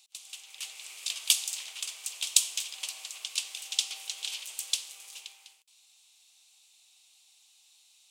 Garagedeur-Electrisch2
Garage deur electrisch door electric
deur, door, electric, electrisch